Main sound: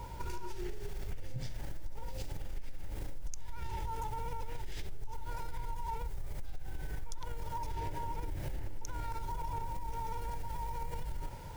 mosquito